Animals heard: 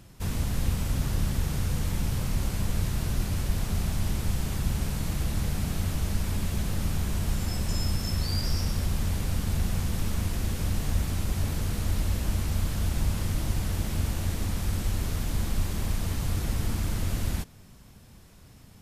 Black-throated Green Warbler, Blackburnian Warbler